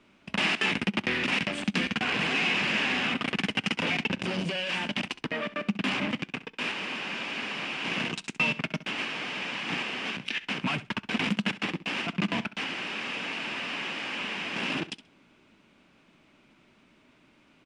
FM Radio Scrubbing
a radio scrubbing thru FM stations in LA
radio, scrubbing